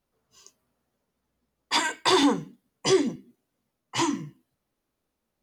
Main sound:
throat clearing